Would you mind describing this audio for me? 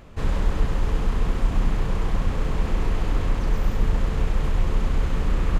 Please don´t ask me, what the strange sound in the beginning is. I have no idea! Field-recording of some traffic on a busy road in town. Primo EM 172 microphones into Sony PCM-D50.
crossroads, cars, field-recording, strange, traffic